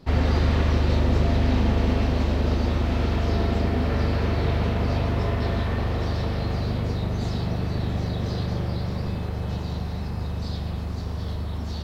POLICE COPTER L - R BIRDIES IN BG
The same Eurocopter police helicopter going from left to right. There are some birds in the background, and a bit of traffic background.
helicopter, overhead, police